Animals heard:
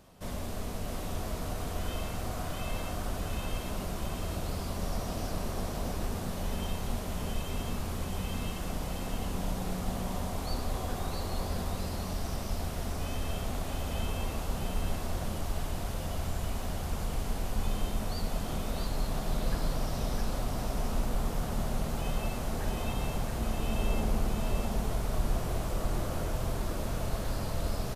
Eastern Wood pewee, Northern Parula, Red-breasted Nuthatch